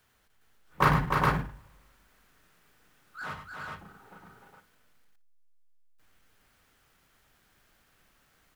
Door Bang and Lock
closes, close, doors, door, slam, open, opening, closing, bang, shut